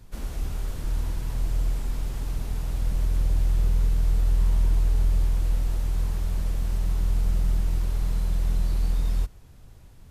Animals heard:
Winter Wren